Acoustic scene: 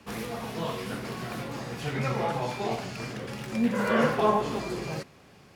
crowded indoor